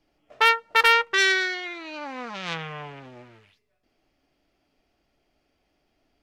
Trumpet sound recorded for a children's show. Recorded with an SM 57, using Logic Pro.
fall, bugle, funny, call, trumpet